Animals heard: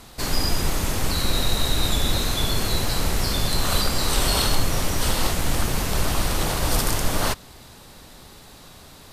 Winter Wren